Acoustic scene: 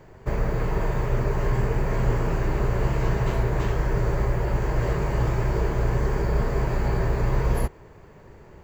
elevator